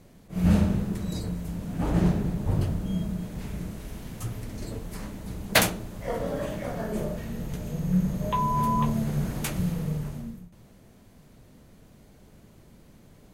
sound of a lift moving between floors
elevator, lift, move